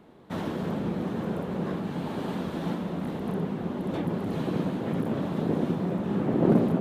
This sound is a sample of an Australian Sydney Ferry leaving Circular Quay with the motor rumbling.
Boat, Castle, Grumble, Rumble, Seafarer, Sydney